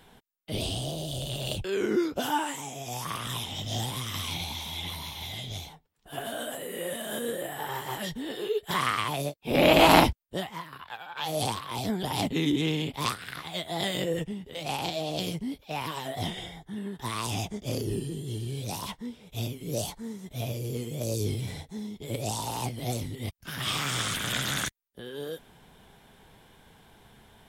Solo Zombie 2
Single groaning zombie. Syncs at 08.24.14.
solo, undead, zombie, monster, voice, horror, groan, dead-season